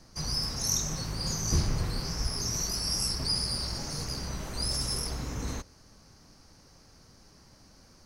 12.07.2011: about 21.30. Kossaka street in Poznan/Poland. narrow street. sounds of squealing swallows + general ambiance of the evening Kossaka street: some cars, muffled voices of people.
field-recording, birds, swallows, animals, poznan, poland-ambiance-squealing-street